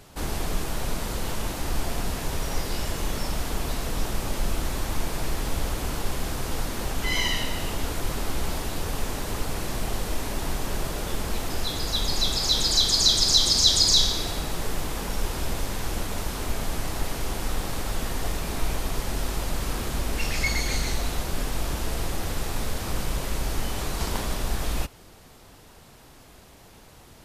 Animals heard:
Blue Jay, Hermit Thrush, Ovenbird, Pileated Woodpecker